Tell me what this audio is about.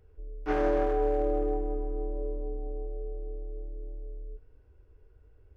Tollbell - 10 strikes
Large bell with 10 strikes. 4 seconds between strikes; long tail.
10-bell-strikes, big-ben, large-bell, multiple-bell-strikes, ten-oclock, tollbell